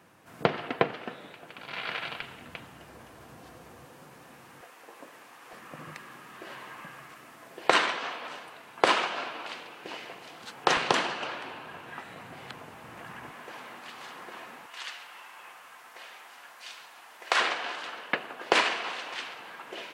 Fireworks exploding in a suburb on Bonfire Night 2014 (5th November).